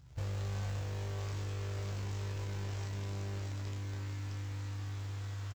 This sample pack contains eleven samples of the springs on an anglepoise desk lamp. I discovered quite by accident that the springs produced a most intriguing tone so off to the studio I went to see if they could be put to good use. The source was captured with two Josephson C42s, one aimed into the bell-shaped metal lampshade and the other one about 2cm from the spring, where I was plucking it with my fingernail. Preamp was NPNG directly into Pro Tools with final edits performed in Cool Edit Pro. There is some noise because of the extremely high gain required to accurately capture this source. What was even stranger was that I discovered my lamp is tuned almost perfectly to G! :-) Recorded at Pulsworks Audio Arts by Reid Andreae.